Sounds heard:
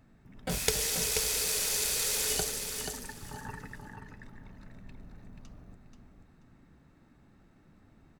sink (filling or washing), water tap and faucet, domestic sounds and home sounds